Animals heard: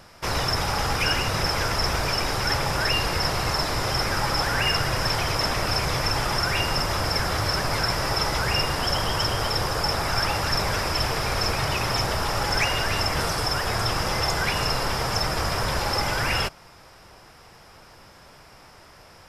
Slate-colored Boubou